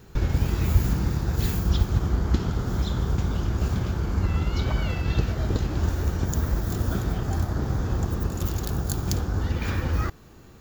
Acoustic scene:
residential area